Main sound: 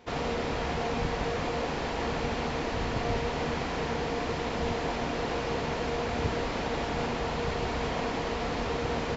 fan